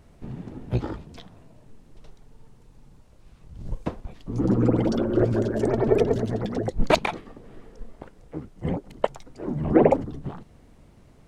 Noises I made with my mouth into a Superflux PRO-268A and then heavily processed using compression, multitracking and messing around with formants and pitch.
I tried to make these sound like a large monster with a lot of water in its mouth, perhaps if it's some kind of slime demon or something?
There's a bit of bad language in the middle because I felt like I was drowning. At some point in the future I'll cut these files up into smaller pieces and remove irrelevant parts.